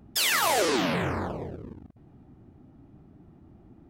power down
Made with the DirectWave plugin in FL Studio 20, Recorded in FL Studio, Processed in Audacity.